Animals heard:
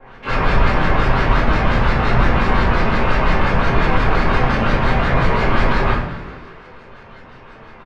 unidentified bird